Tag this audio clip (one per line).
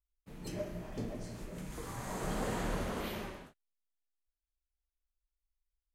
arrive
building
close
lift
machine
move
open